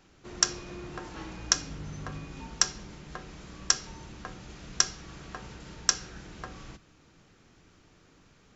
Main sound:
valve